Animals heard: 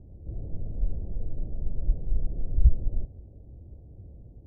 Ovenbird, Red-eyed Vireo